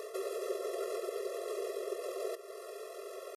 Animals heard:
unidentified bird